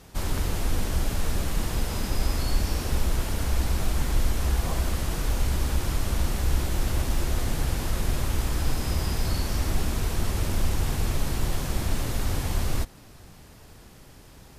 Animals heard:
Black-throated Green Warbler